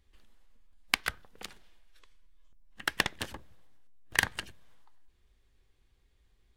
Stapling papers with a medium sized manual stapler. Multiple takes, slow and fast ones.
Recorded with a RØDE Videomic from close range.
Processed slightly for lower noise.
environmental-sounds-research, office, stapler